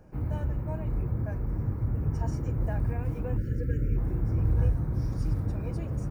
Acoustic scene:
car